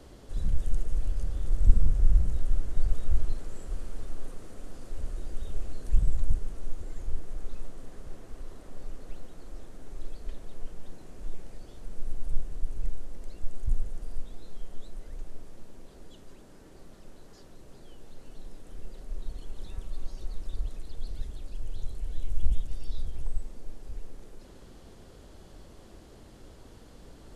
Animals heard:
Hawaii Amakihi, House Finch